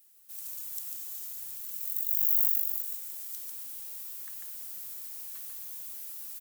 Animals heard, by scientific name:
Stenobothrus fischeri